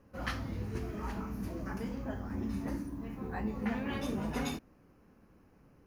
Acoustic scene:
cafe